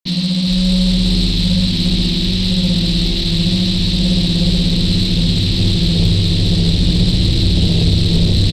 drone-bell-ambience-glitchy
Glitchy drone ambience with layered bells.
ambient, atmospheric, background, meditation, noise, soundscape, spiritual